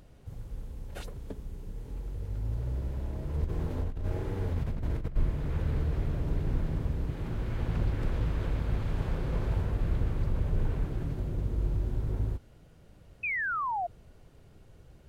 Car Toyota interior ride fast stops wet snow bumps street
Car, Toyota, bumps, fast, interior, ride, snow, stops, street, wet